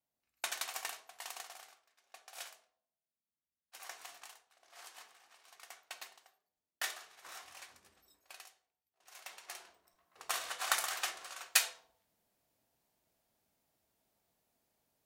different noises produced with the screws, nails, buts, etc in a (plastic) toolbox